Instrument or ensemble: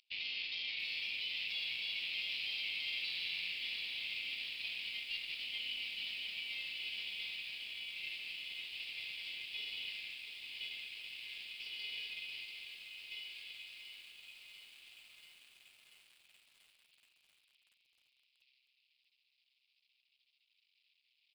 solo piano